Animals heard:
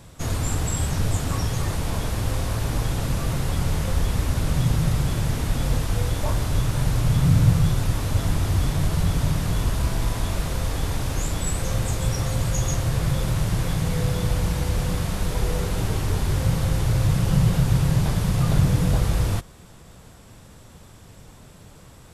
Chestnut-capped Brushfinch